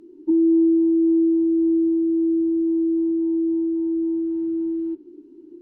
mono bell -10 E 16sec
Semi tuned bell tones. All tones are derived from one bell.